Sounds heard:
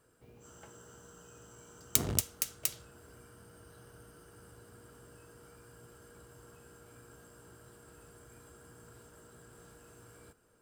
fire